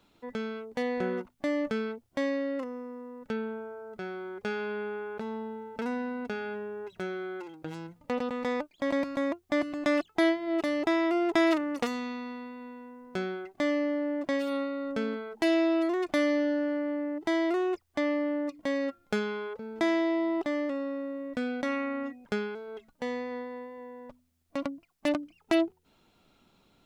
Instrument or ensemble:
acoustic guitar